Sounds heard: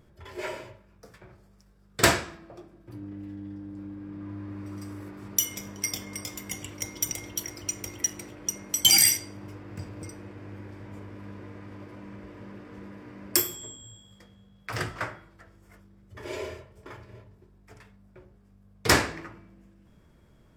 cutlery dishes, microwave